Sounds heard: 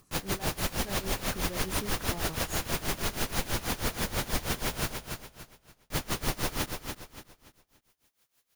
female speech and woman speaking, speech, human voice